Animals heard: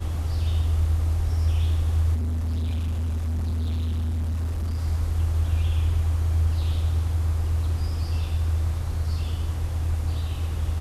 Red-eyed Vireo